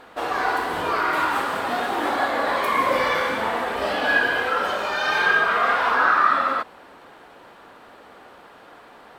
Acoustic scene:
crowded indoor